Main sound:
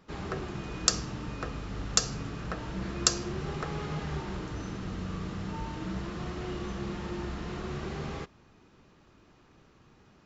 valve